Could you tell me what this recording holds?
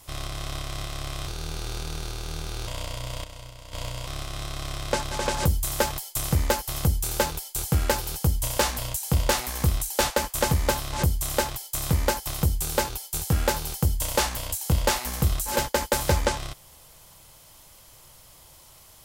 This sound was created with layering and frequency processing.
BPM 172
Key F# maj